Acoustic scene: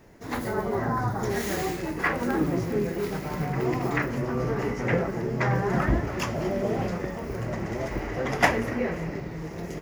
crowded indoor